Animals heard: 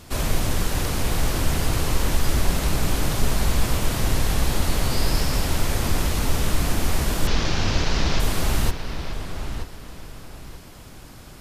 Black-throated Blue Warbler